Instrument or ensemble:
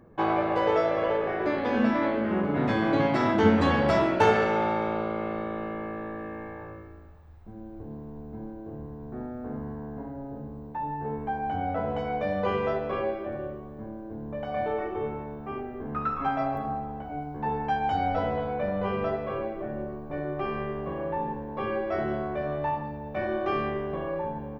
solo piano